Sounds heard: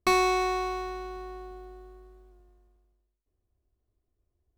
acoustic guitar, guitar, plucked string instrument, musical instrument, music